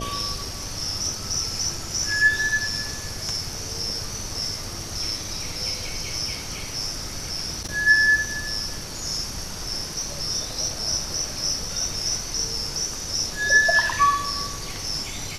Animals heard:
Black-throated Antbird, Piratic Flycatcher, Plumbeous Pigeon, Russet-backed Oropendola, Undulated Tinamou, White-winged Becard